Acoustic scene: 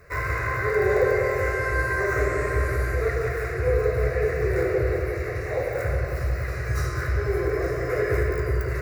crowded indoor